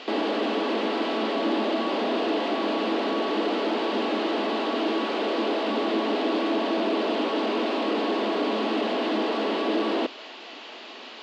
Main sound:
fan